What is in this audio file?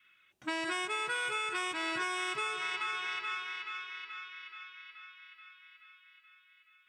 DW 140 AM LIVE MEL LICK
DuB HiM Jungle onedrop rasta Rasta reggae Reggae roots Roots
HiM, rasta